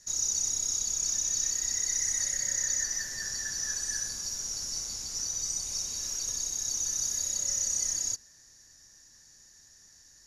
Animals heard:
Buff-throated Woodcreeper, Goeldi's Antbird, Gray-fronted Dove, Plain-winged Antshrike